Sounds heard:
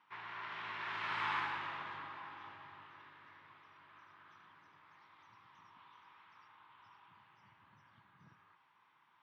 motorcycle, motor vehicle (road), vehicle